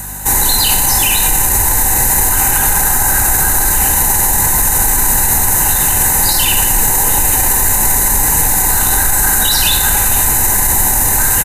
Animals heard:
American Crow, Red-eyed Vireo